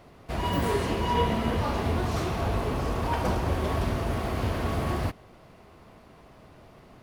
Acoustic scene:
subway station